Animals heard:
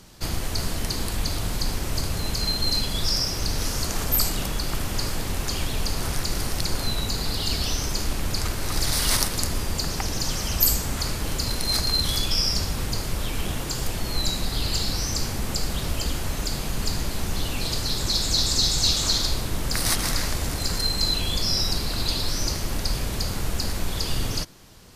Black-throated Blue Warbler, Black-throated Green Warbler, Eastern Chipmunk, Ovenbird